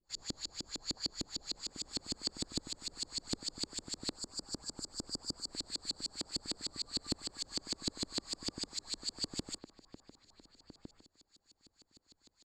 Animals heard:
Amazonian Pygmy-Owl, Little Tinamou